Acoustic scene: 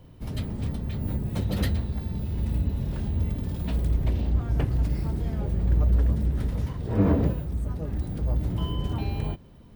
bus